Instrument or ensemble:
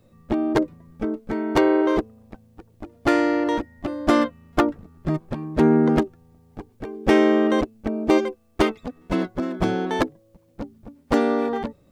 acoustic guitar